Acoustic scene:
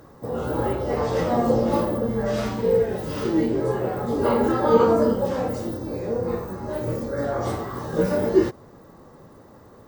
crowded indoor